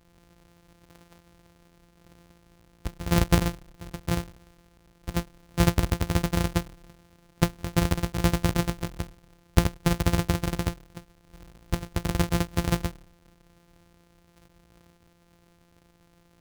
I scratch the microphone with my nails.